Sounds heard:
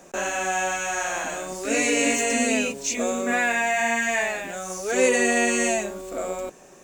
human voice